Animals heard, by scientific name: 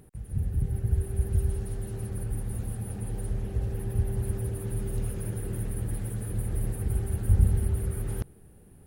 Tettigonia viridissima